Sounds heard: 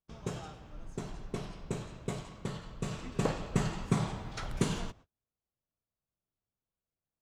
hammer, tools